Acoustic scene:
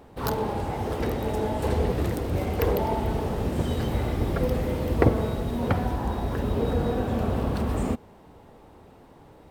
subway station